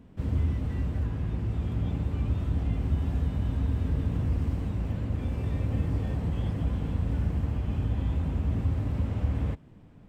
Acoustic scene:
bus